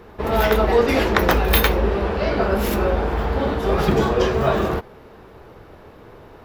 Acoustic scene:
restaurant